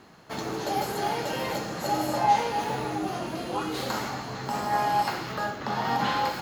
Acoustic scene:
crowded indoor